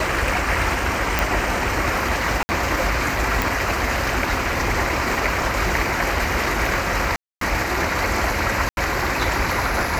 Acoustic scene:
park